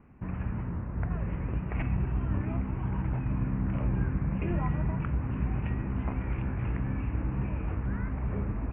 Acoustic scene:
park